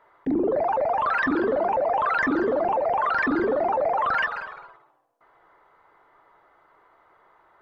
Synth loop fade buff power rise magic pitch up
buff, fade, loop, magic, pitch, power, rise, Synth, up